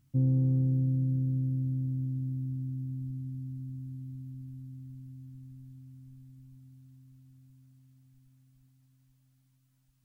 C Major. E (6th) string 8th fret, A (5th) string 7th fret, D (4th) string 5th fret. If any of these samples have any errors or faults, please tell me.
bar-chords, chords, guitar, nylon-guitar